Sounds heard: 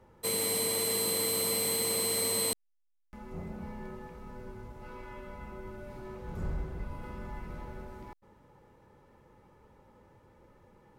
bell ringing, vacuum cleaner